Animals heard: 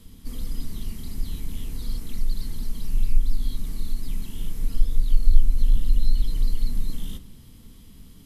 Eurasian Skylark